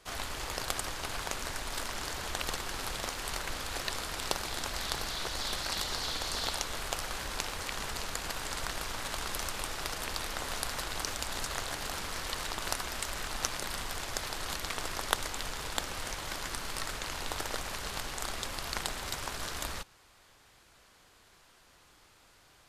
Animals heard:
Ovenbird